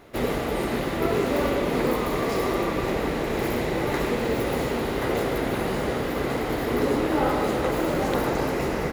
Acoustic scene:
subway station